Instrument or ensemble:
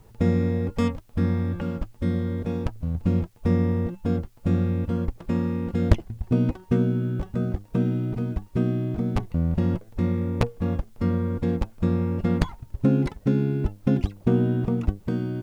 acoustic guitar